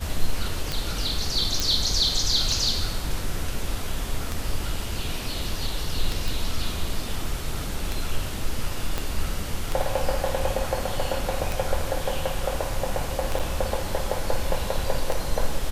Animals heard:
American Crow, Black-throated Green Warbler, Ovenbird, Red-eyed Vireo, Winter Wren, Yellow-bellied Sapsucker